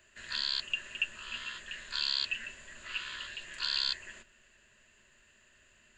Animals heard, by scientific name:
Boana bischoffi, Scinax perereca, Sphaenorhynchus surdus